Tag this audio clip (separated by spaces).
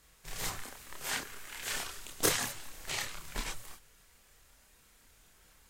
loud-footsteps Dirt-footsteps footsteps crunching gravel-footsteps walking